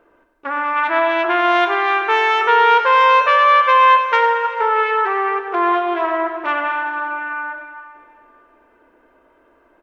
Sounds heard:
trumpet, brass instrument, musical instrument, music